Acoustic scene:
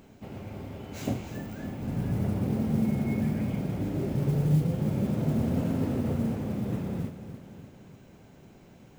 bus